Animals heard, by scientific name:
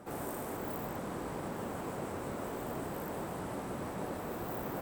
Platycleis iberica